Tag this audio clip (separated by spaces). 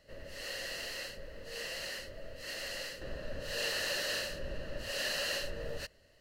ghost alien synthesized-voices sound-effect processed wind electronic experimental